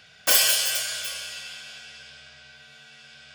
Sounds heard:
hi-hat, cymbal, percussion, musical instrument, music